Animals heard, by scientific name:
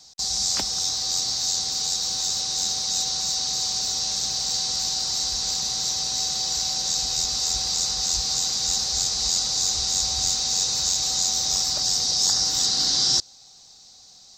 Megatibicen dealbatus